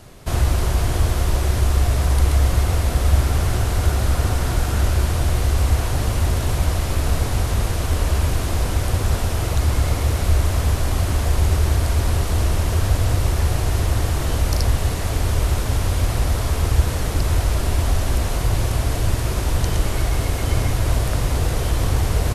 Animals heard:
White-breasted Nuthatch